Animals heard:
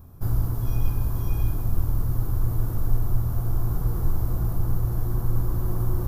Blue Jay, Yellow-rumped Warbler